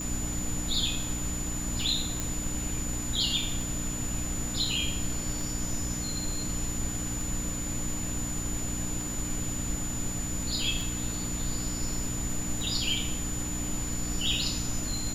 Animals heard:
Black-throated Blue Warbler, Black-throated Green Warbler, Red-eyed Vireo